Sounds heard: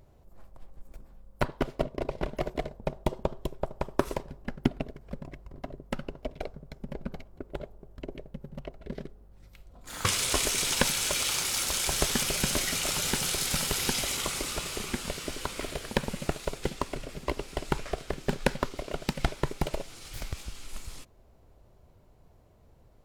keyboard typing, running water